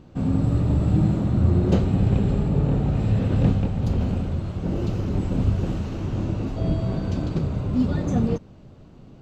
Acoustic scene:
bus